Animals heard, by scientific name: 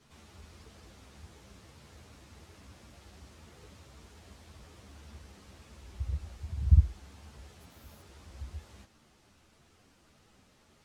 Ephippiger diurnus